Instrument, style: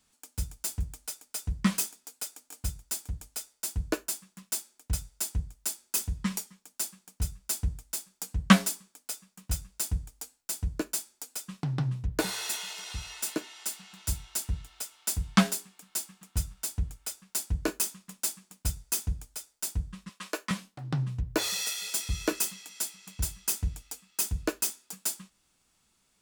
drum kit, afrocuban